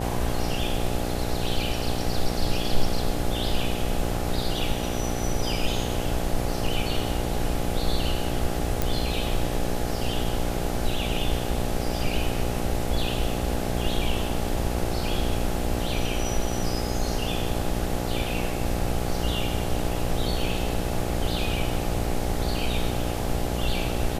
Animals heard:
Black-throated Green Warbler, Ovenbird, Red-eyed Vireo, Yellow-bellied Sapsucker